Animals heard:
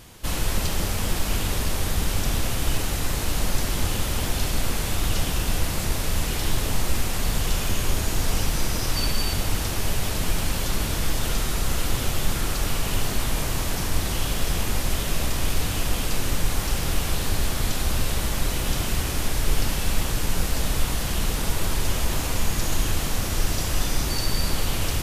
Black-throated Green Warbler, Eastern Chipmunk